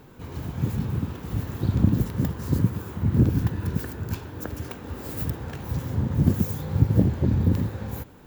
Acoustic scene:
residential area